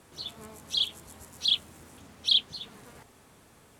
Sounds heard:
insect, wild animals, animal